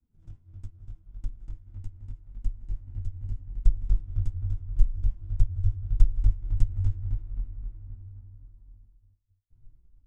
up in space, echomania